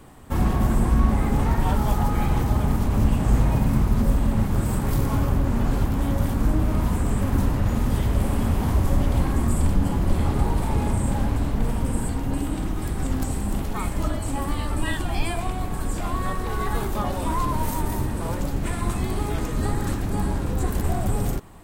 0132 Street Miglore
Crowded street. Music in the street, people walking and talking. Traffic. Some wind noise.
20120121
korean, street, field-recording, seoul, voice, korea